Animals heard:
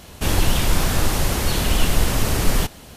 Red-eyed Vireo